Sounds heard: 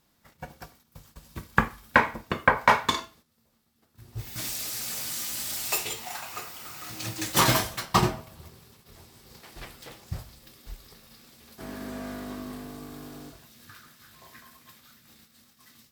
coffee machine, cutlery dishes, running water